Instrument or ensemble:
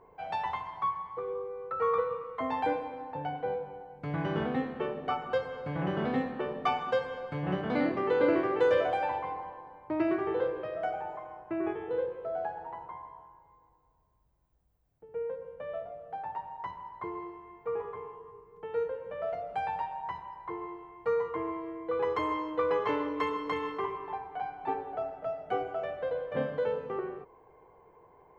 solo piano